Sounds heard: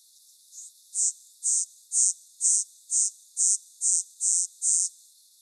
insect, wild animals, animal